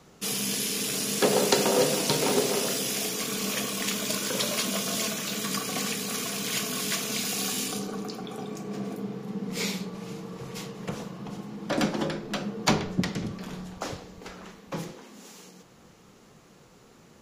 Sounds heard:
door open close, footsteps, running water